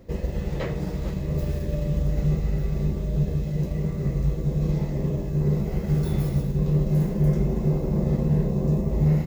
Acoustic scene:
elevator